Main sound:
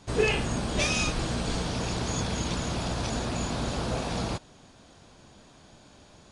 shout